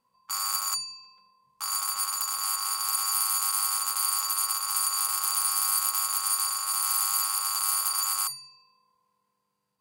An old doorbell ringing, close perspective. Recorded in an apartment, close to the doorbell, with Zoom H4n Pro.